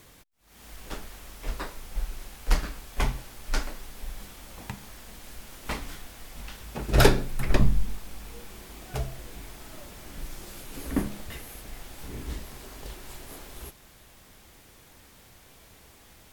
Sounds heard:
footsteps, window open close